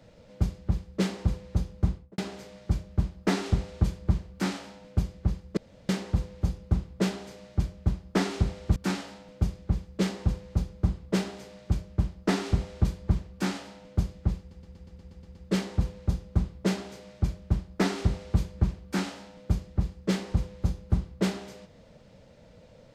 Simple drum loop I recorded with my H4N digital recorder.
drumloop, drums